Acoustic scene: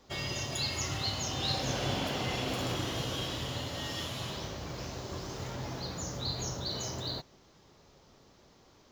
residential area